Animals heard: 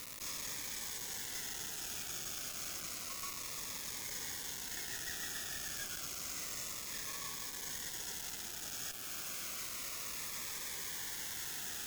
Amazonian Motmot, Buff-throated Woodcreeper, Collared Forest-Falcon, Hauxwell's Thrush, Long-billed Woodcreeper